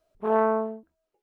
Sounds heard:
brass instrument, musical instrument, music